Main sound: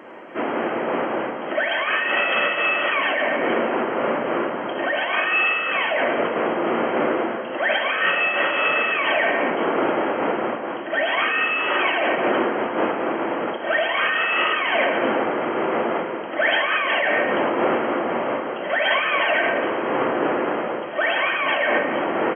slide rail